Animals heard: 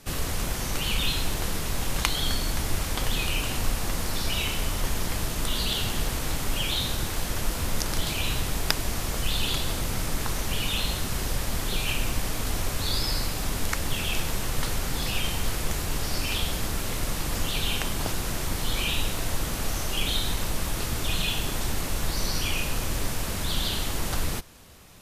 Red-eyed Vireo